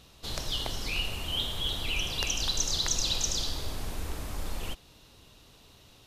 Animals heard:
Hermit Thrush, Ovenbird, Red-eyed Vireo, Scarlet Tanager